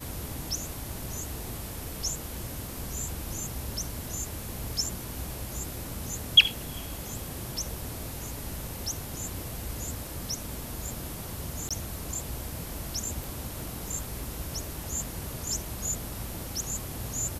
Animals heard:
White-crowned Sparrow